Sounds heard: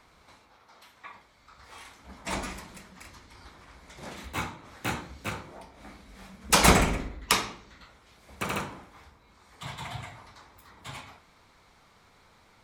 door open close, keyboard typing, light switch